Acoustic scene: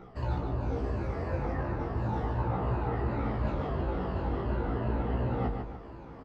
street